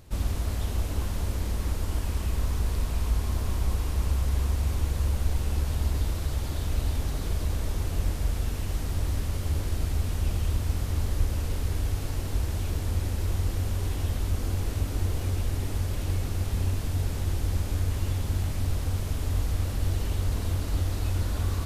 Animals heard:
Ovenbird, Red-eyed Vireo